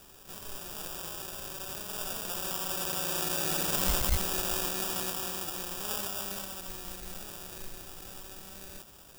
UAS Drone Pass 02
Recording of a drone flying by. Recorded with a Tascam DR-40
DJI, drone, field-recording, fly-by, Phantom-4-Pro, UAS